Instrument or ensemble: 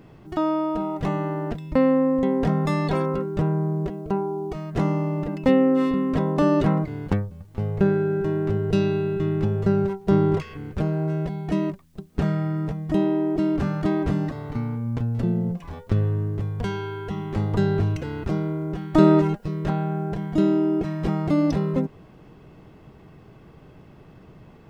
acoustic guitar